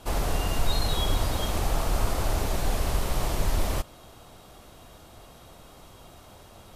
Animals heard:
Hermit Thrush